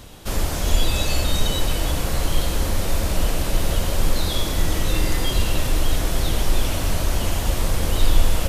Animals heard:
Blackburnian Warbler, Blue-headed Vireo, Hermit Thrush